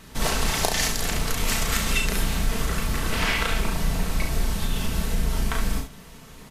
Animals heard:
Red-eyed Vireo